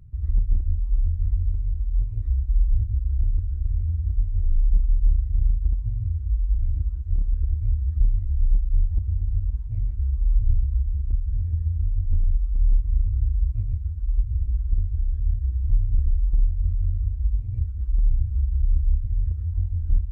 low frequency layer
Base layer for sound fx compositions for space, deep sea, volcanoes, and so on.
low-frequency, underwater, solar-system, space, volcano, sea-ground, planet